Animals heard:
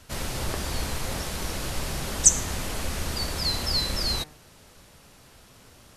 Rufous-capped Warbler, Rufous-collared Sparrow